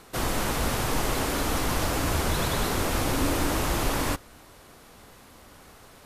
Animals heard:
Dusky Flycatcher